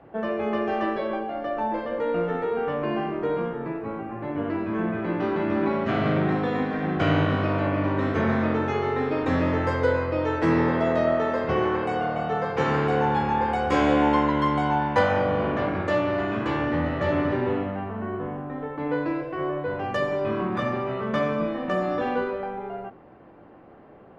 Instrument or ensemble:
solo piano